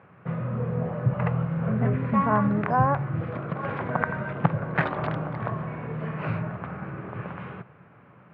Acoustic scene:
crowded indoor